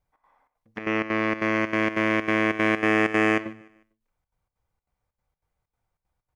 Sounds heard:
wind instrument and woodwind instrument, musical instrument, music